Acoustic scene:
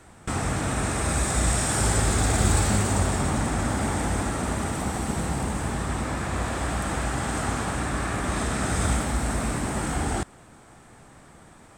street